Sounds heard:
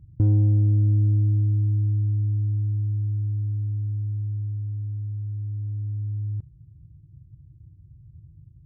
bass guitar, guitar, plucked string instrument, musical instrument, music